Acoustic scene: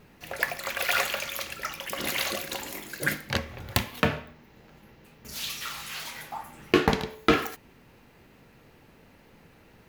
restroom